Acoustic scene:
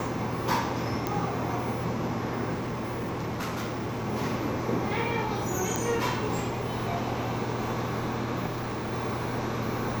cafe